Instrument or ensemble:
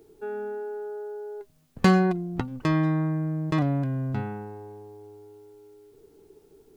acoustic guitar